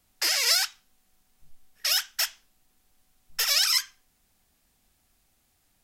Uncut takes of multiple squeaks from my microphone protective tube. There's some different sounding squeaks in this lot which I didn't edit down into shorter files; not quite what I needed at the time.
Recorded with NTG-3, SQN 4s, Zoom H4.